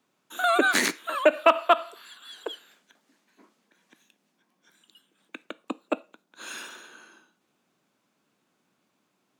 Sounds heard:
laughter, human voice